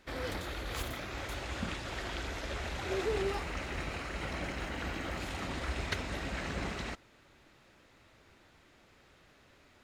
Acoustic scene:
park